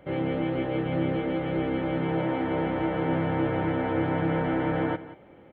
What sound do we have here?
Dark ambient drone created from abstract wallpaper using SonicPhoto Gold.